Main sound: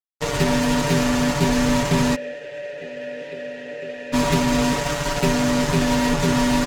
slide rail